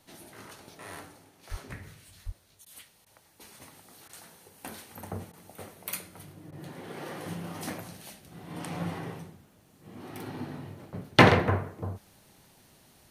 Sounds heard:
door open close, footsteps, wardrobe drawer open close